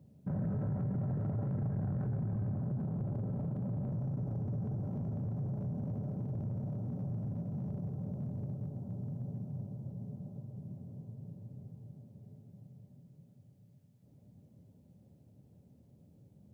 low revers reverbs
low, noise